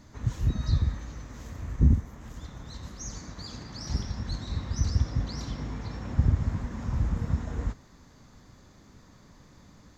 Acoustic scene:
residential area